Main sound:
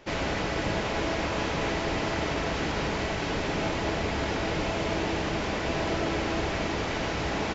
fan